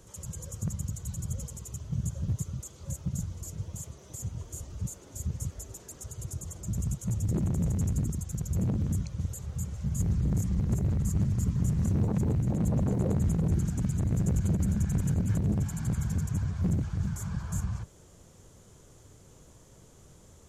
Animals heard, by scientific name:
Tettigettalna mariae